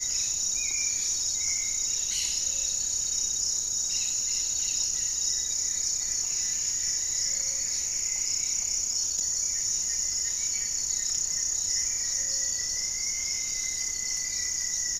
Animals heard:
Goeldi's Antbird, Gray-fronted Dove, Hauxwell's Thrush, Plumbeous Antbird, Rufous-fronted Antthrush